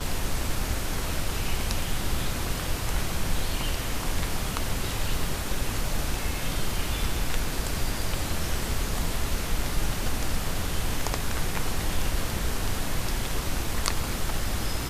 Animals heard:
Black-throated Green Warbler, Red-eyed Vireo, Wood Thrush